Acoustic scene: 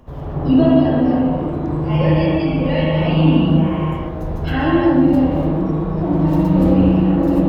bus